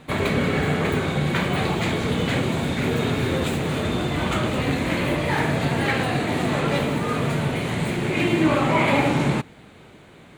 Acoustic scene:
subway station